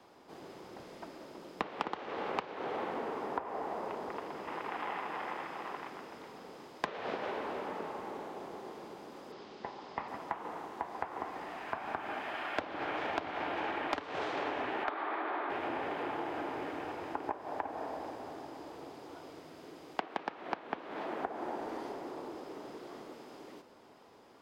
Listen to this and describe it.
fw-audio-raw
Tascam TM-2X X-Y DSLR mics recording some fireworks and finale. Decay in valley. Pretty cool,, raw, no efx.